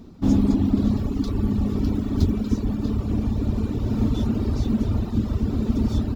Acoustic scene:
bus